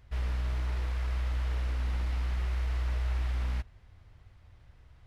A fan blowing, set to the highest setting. There's a strong low end presence, interestingly. The recording was made from behind the fan so the air wouldn't blow into the mic directly.